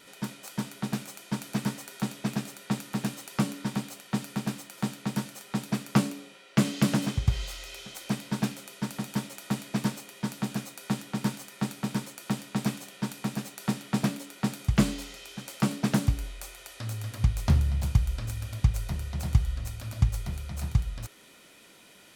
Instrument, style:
drum kit, jazz